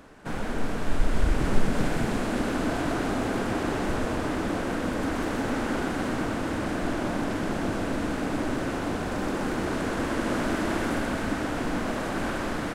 Recorded with Tascam DR-44WL on a windy day in my backyard. Hiding behind a fence using a hat as a wind shield.
Stereo widening using hard pan and 5ms delay (so the first impulse of the sound is a bit weird)